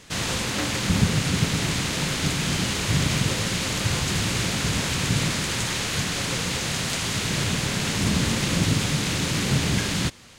July Thundershower
6-minute clip of a thunderstorm with sweeping rainfall in the grass and trees of my back yard in northern Colorado. Sounds of annoyed crows and grackles can be heard periodically in the distance, and the ambient sound of water through the gutters and downspouts is also prevalent.
Recorded with a Tascam DR-60D and two Behringer XM1800S dynamic mics. Post processed with amplification and mid eq boost in Audacity.
field-recording, nature, rain, storm, thunder, thunderstorm, weather, wind